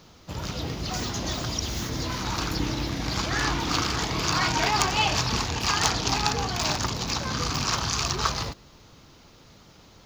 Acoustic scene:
park